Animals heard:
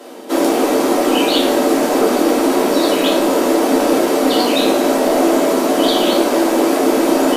Red-eyed Vireo